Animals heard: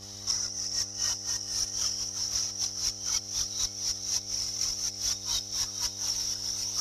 Black-faced Antthrush, Bluish-fronted Jacamar, Piratic Flycatcher, Thrush-like Wren